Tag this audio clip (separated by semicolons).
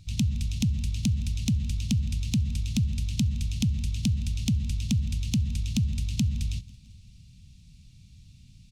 dance; electronica; kick; loop; processed